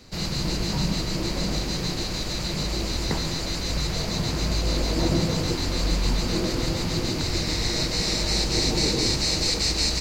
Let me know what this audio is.
Crickets day Grills Dia
cicadas, crickets, day, field-recording, insects, nature, summer